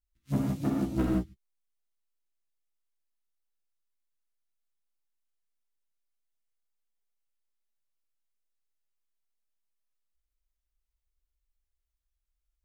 bass resample 3
crazy bass sounds for music production
bass, resampling, sound-design, wobble